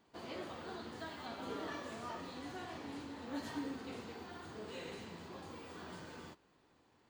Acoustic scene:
cafe